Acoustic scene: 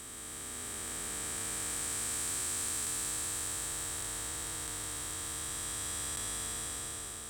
kitchen